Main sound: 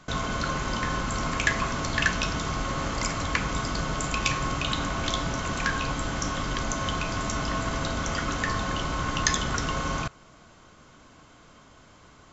pump